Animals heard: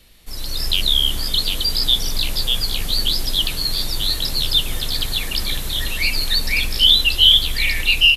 Eurasian Skylark, Red-billed Leiothrix